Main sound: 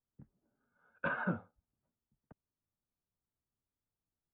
cough